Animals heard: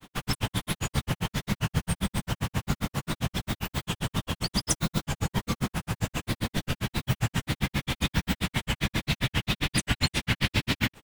American Crow, Black-capped Chickadee, Northern Cardinal